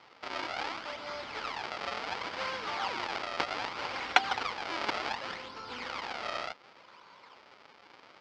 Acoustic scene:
car